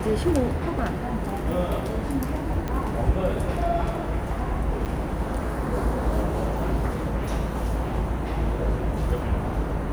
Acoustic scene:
subway station